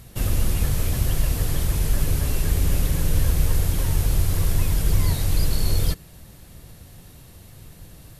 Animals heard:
Eurasian Skylark